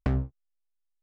Synth Bass 015
A collection of Samples, sampled from the Nord Lead.
bass, nord, synth, lead